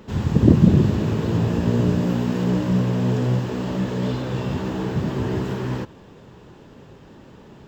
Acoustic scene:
residential area